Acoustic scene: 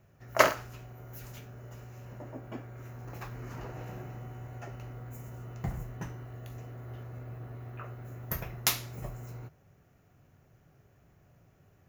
kitchen